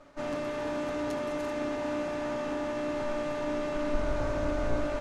Machine Whirring
Some machine recorded through a grate in the ground.
binaural, hum, industrial, machine